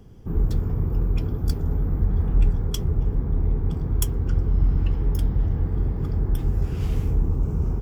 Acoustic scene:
car